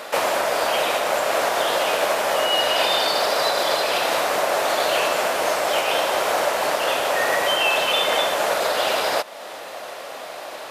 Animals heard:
Blackburnian Warbler, Dark-eyed Junco, Hermit Thrush, Red-eyed Vireo